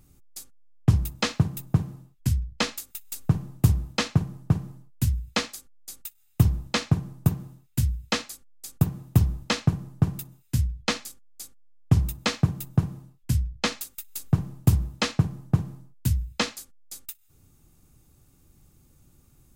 Great for Hip Hop music producers.